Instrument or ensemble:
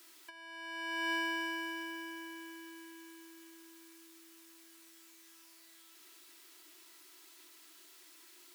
fm piano